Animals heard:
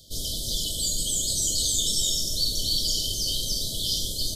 American Robin, Black-and-white Warbler, Indigo Bunting, Red-eyed Vireo